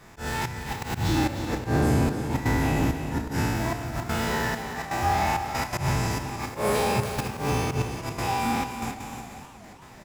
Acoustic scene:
crowded indoor